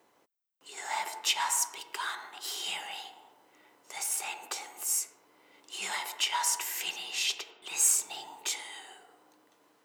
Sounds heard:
whispering, human voice